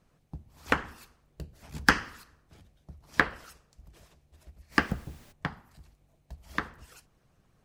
Cutting Zucchini
Just a big zucchini on a wooden cutting board getting cut by a big knife. Zoom H2 recording.